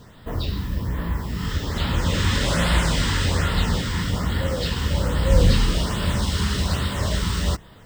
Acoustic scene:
residential area